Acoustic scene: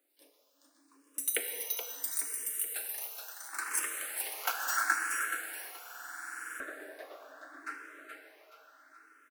kitchen